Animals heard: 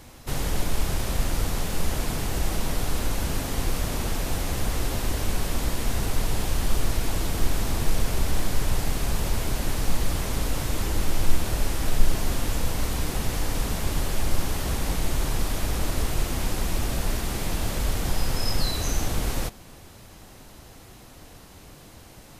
Black-throated Green Warbler